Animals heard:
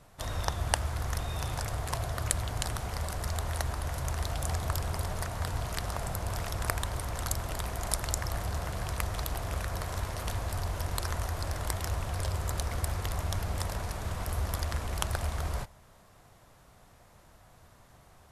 Blue Jay